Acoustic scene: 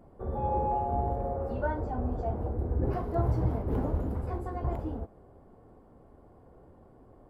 bus